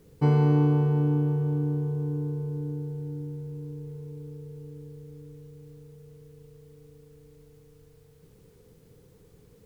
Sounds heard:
strum, guitar, plucked string instrument, musical instrument, music